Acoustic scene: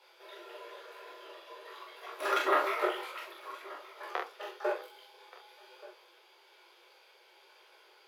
restroom